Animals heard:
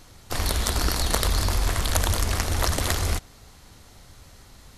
Common Yellowthroat